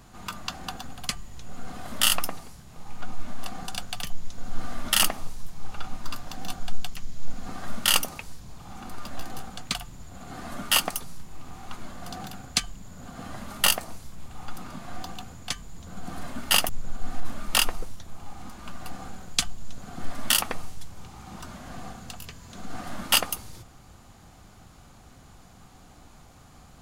Rowing Machine With Hawk
From a session on the rowing machine outside with a Hawk in the backround.